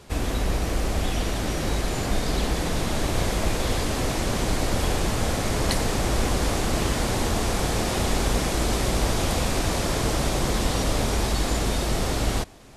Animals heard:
Red-eyed Vireo, Song Sparrow